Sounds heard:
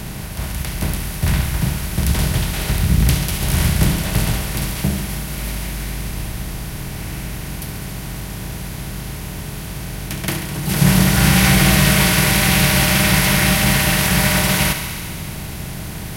footsteps, toilet flushing